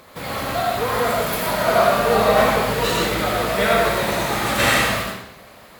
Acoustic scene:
crowded indoor